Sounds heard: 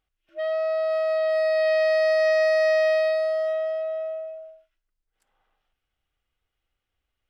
wind instrument and woodwind instrument, musical instrument, music